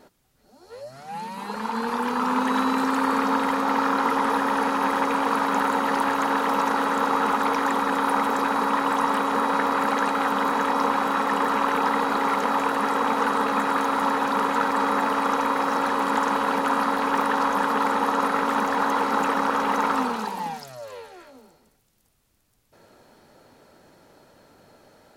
An electric foot massager. It makes a lot of small bubbles in a shallow pan of water. The electric motor makes a whine. For this sample the unit was remotely turned on and off, so there is no switch noise.